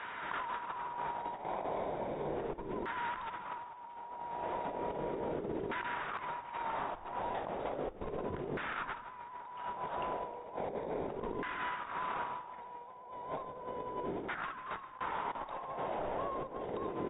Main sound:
mosquito